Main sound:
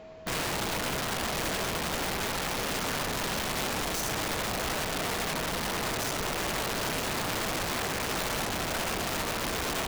fan